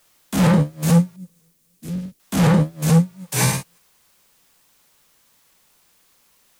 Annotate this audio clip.
Computer beat Logic